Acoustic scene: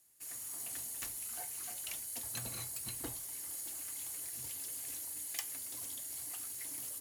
kitchen